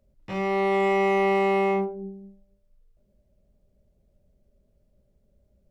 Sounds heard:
bowed string instrument, musical instrument, music